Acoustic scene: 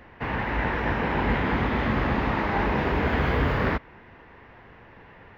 street